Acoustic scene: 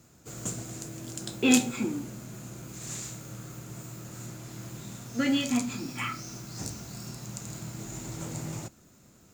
elevator